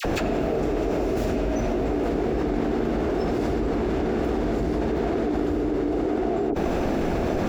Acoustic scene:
subway